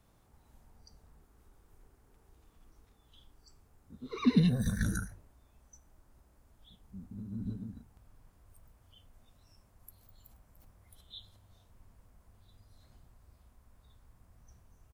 Stable Noises- Birds and Horses Neighing
Barn recording of several horses vocalizing, with birds in the background. Recorded with a TASCOM DR-5.
barn, birds, Horse, horses, neigh, nicker, snort, stable, whinny